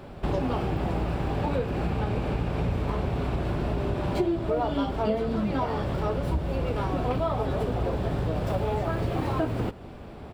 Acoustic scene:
subway